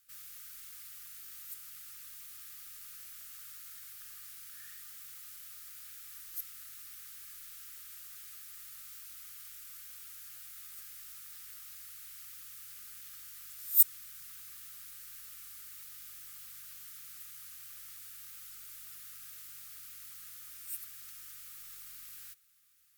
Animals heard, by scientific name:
Isophya rhodopensis